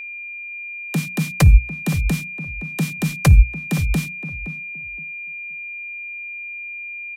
Snare Beat
It's a small beat sound made in FL Studio using: Snare and Kick